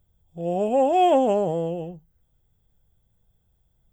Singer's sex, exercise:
male, arpeggios